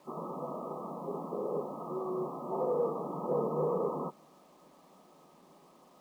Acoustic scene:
residential area